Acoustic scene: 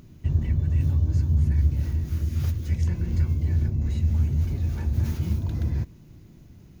car